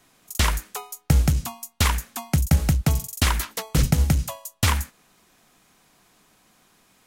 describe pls
righteous rhombus loop
hip, funky, trap, beat, fusion, music, loop